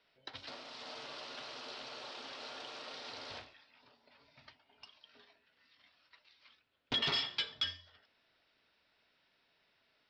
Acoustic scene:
kitchen